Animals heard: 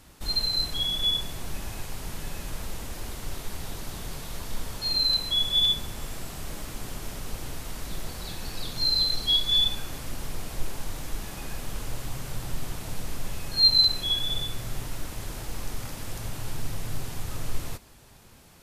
Black-capped Chickadee, Blue Jay, Golden-crowned Kinglet, Ovenbird